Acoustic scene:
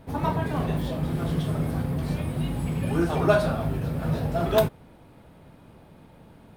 restaurant